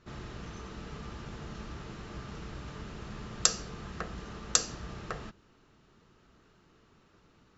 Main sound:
valve